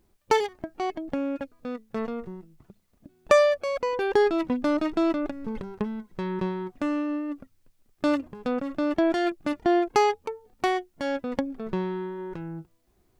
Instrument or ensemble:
acoustic guitar